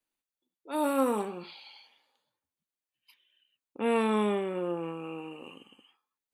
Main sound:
sigh